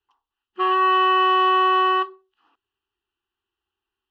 Sax Baritone - F#3
Part of the Good-sounds dataset of monophonic instrumental sounds.
instrument::sax_baritone
note::F#
octave::3
midi note::42
good-sounds-id::5269
baritone, Fsharp3, good-sounds, multisample, neumann-U87, sax, single-note